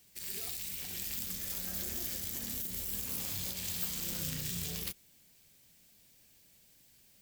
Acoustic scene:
restaurant